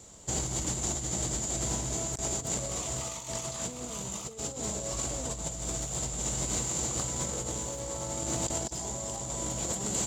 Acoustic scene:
cafe